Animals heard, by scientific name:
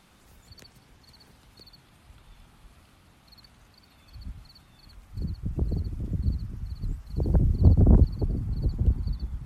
Gryllus pennsylvanicus